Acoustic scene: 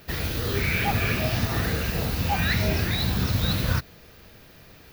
park